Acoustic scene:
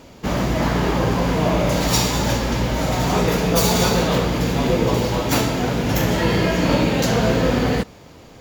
cafe